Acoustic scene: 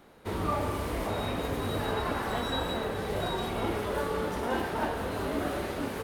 subway station